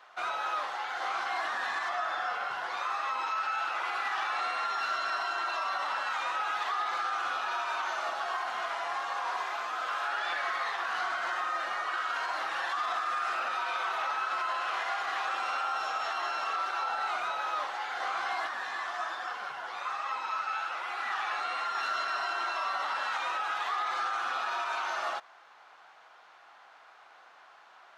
Here we find a crisp overlay of various screaming voices and background noise to make a great panicking crowd sound.
Crowd, Panic